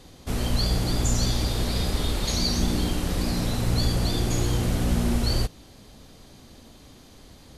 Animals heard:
American Goldfinch, Black-capped Chickadee, Eastern Wood-Pewee